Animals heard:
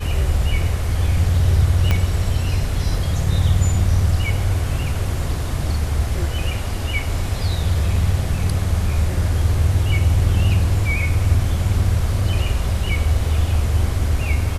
American Robin, Red-winged Blackbird, Song Sparrow